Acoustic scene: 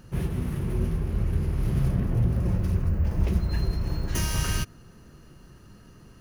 bus